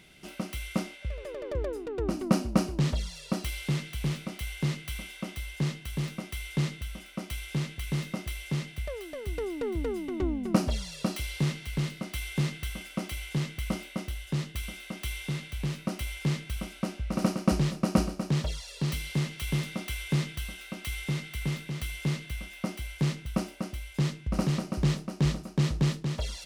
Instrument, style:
drum kit, afrocuban